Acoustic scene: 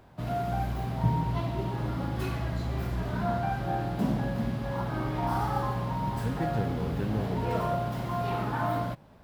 crowded indoor